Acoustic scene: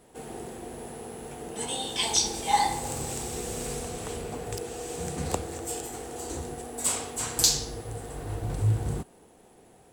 elevator